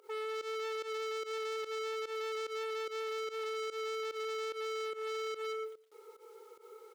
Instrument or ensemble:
baroque tenor recorder